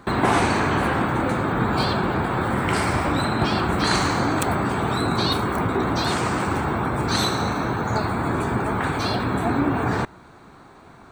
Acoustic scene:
park